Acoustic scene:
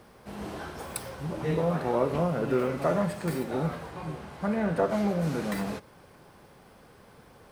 crowded indoor